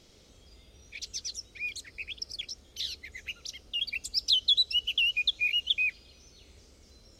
2012 5 24 black cap warbler
Song of a black cap warbler singing in spring time at the edge of a swamp ares near Dusseldorf, Germany. Vivanco EM35 over preamp into Marantz PMD 671.